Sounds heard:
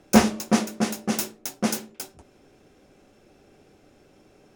snare drum, drum, percussion, musical instrument, music